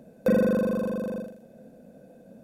SonoKids-Omni 26
A collection of 27 samples from various sound sources. My contribution to the Omni sound installation for children at the Happy New Ears festival for New Music 2008 in Kortrijk, Belgium.
happy-new-ears, sonokids-omni